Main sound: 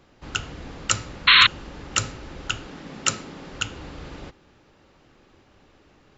valve